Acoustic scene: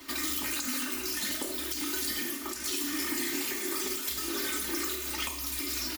restroom